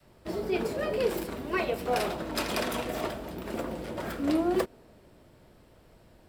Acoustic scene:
residential area